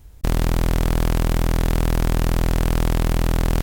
Multisamples from Subsynth software.